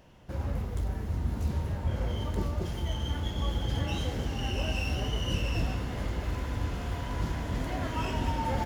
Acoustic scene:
subway station